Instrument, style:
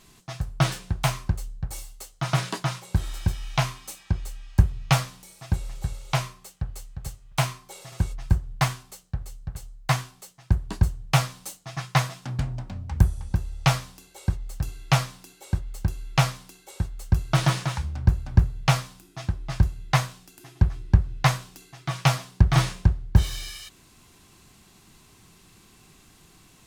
drum kit, rock